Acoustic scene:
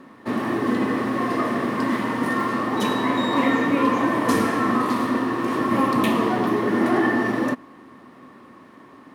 subway station